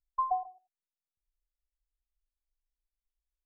a user interface sound for a game